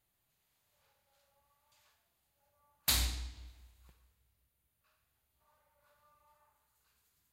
clock was ticking.
i was killing flies.
and a peddler was approaching.
stereo recording via my XZ1 Compact.
faded out via Audacity, no further process.
you may add a compressor or limiter if necessary